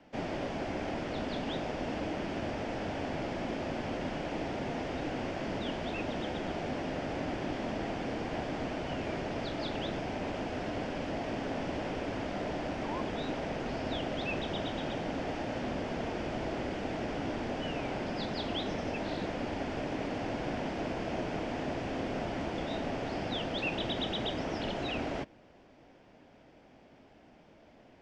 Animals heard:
Fox Sparrow